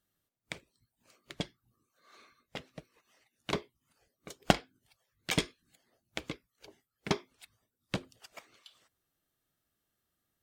Footsteps-Step Ladder-Metal-03
This is the sound of someone stepping/walk in place on a metal step ladder. It has a sort of flimsy metal walkway sound too it.
ladder, Run, Walk, Footstep, walkway, Step, metal, step-ladder